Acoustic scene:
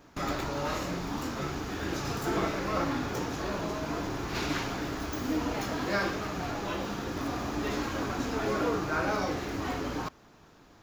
restaurant